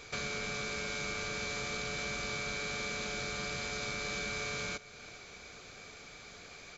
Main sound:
pump